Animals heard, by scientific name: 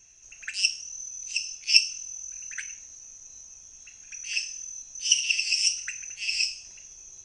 Dendropsophus minutus, Leptodactylus podicipinus